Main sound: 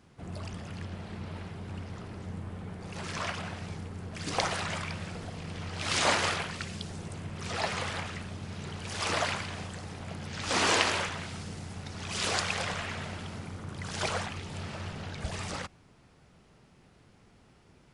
waves